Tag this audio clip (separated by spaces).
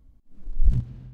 balloon low ball